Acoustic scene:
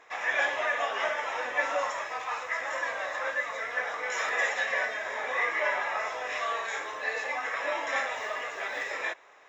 crowded indoor